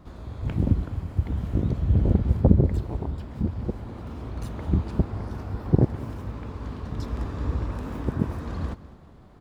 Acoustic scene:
residential area